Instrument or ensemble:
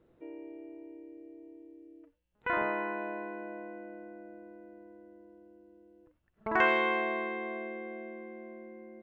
electric guitar